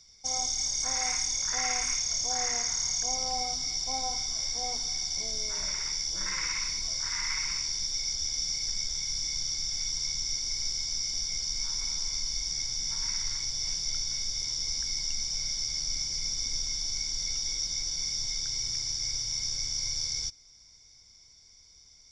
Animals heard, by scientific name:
Boana albopunctata